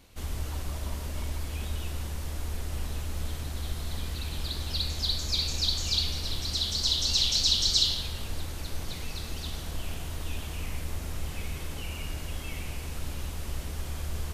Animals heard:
American Robin, Ovenbird, Scarlet Tanager